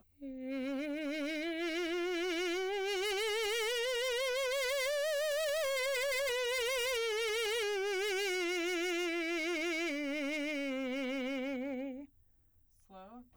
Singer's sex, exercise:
female, scales